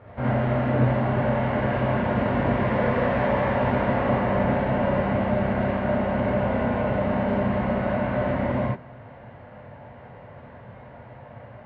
INSIDE AN AUTO RICKSHAW IN MUMBAI
this was recorded at Mumbai on the first day I bought my TASCAM DR 05. Its from the inside of a Mumbai auto rickshaw.
AUTORICKSHAW, MUMBAI, MUMBAITRAFFIC, TRAFFIC